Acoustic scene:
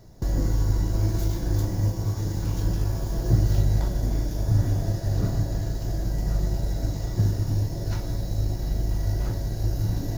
elevator